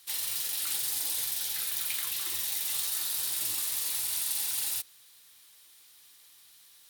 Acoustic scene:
restroom